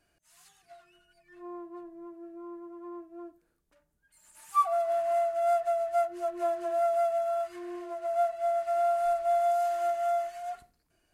Kaval Play 15
Recording of an improvised play with Macedonian Kaval
Acoustic, Instruments, Kaval, Macedonian